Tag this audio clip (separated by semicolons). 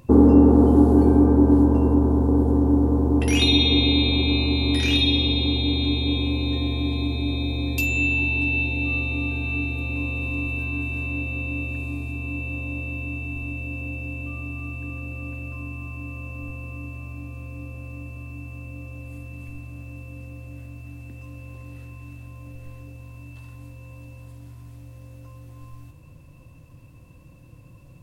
gong; percussion; ambient; field-recording; wind